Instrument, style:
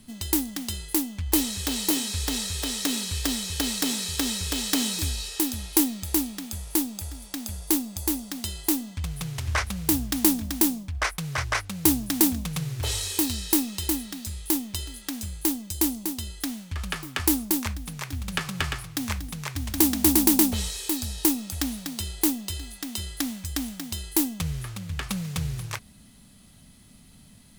drum kit, afrocuban